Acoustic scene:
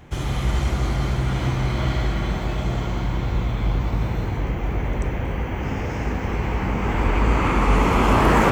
street